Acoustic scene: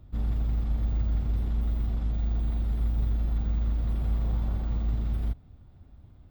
bus